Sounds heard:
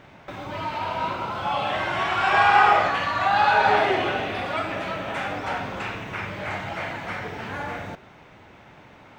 cheering, shout, human group actions, human voice